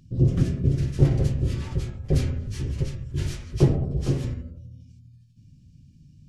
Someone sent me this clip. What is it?
ductrustle dark
Shaking a large thin metal box.
impact, dark, plate, duct, metal, shake, rustle